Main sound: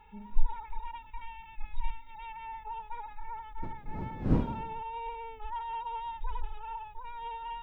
mosquito